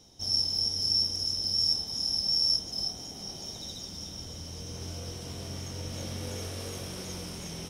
Recorded early September 2016, midnight, Kashiwa, Japan. Equipment: Zoom H2N on MS stereo mode.
ambience, ambient, bugs, cicadas, crickets, field-recording, japan, late-summer, nature, night, quiet, town, traffic, village, walk